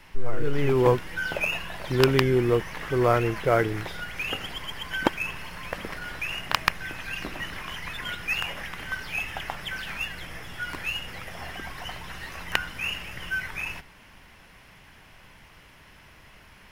WALKING IN A CAVE
my footsteps walking in Thurston lave tube cave in Hawaii. Water dripping in the background.